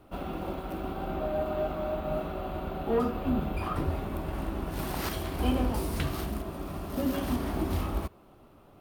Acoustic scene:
elevator